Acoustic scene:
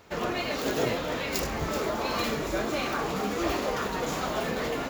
crowded indoor